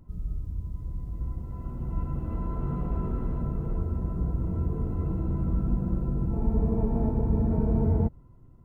Dark Emptiness 013
tenebroso, suspenso, dark